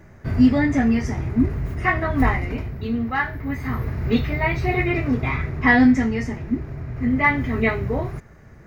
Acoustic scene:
bus